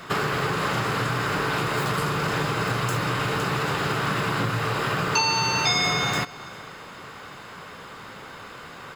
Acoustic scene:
elevator